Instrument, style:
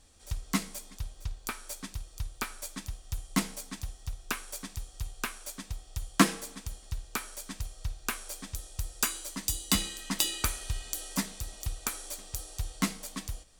drum kit, latin